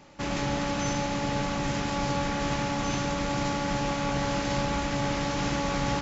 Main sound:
fan